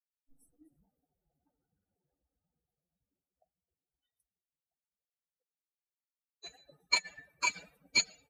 Streets of Riga, Latvia. Men at work
street sounds in Riga